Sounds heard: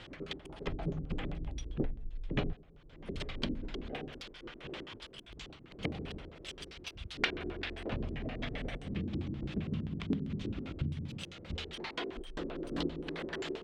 door open close, footsteps, keychain